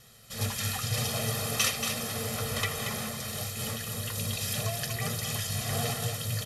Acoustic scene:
kitchen